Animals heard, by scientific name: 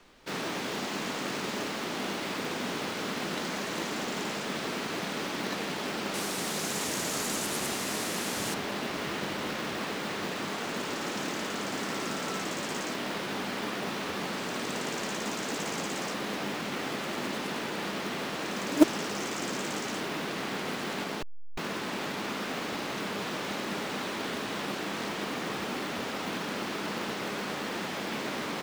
Chorthippus biguttulus